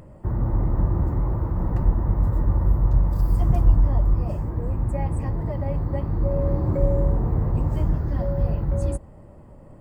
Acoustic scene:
car